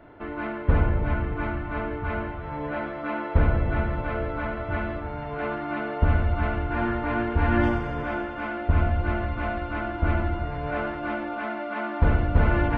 Loop Pirates Ahoy 01
A music loop to be used in fast paced games with tons of action for creating an adrenaline rush and somewhat adaptive musical experience.
music, game, videogame, loop, gamedev, indiegamedev, videogames, gamedeveloping, gaming, war, music-loop, victory, Video-Game, games, indiedev, battle